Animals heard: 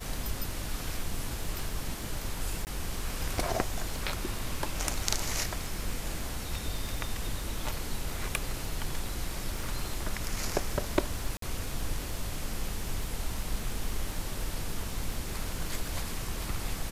Winter Wren